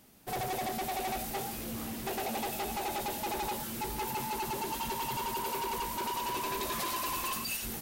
I made a great impersonation of the grudge when she is angry using adiomass and my own VOICE! I thought it was a good idea since i had figured out how to make that sound a LONG time ago (like 2 months or something) the scream you may hear at the end was me breathing out but because i added 250% more gain over and over again i ended up sounding like i met the "grudge". Good for horror movies and possibly a Grudge 2 (although i already saw the old grudge 2 this would be a remake.)
spEeEeEeEen